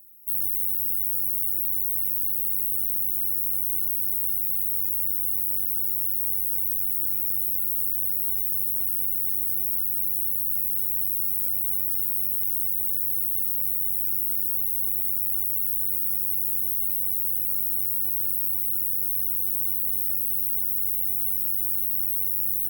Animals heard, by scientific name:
Ruspolia nitidula